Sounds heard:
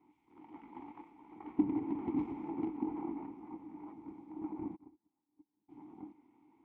thunder, rain, water, thunderstorm